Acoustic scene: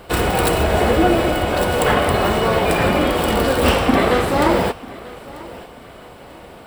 subway station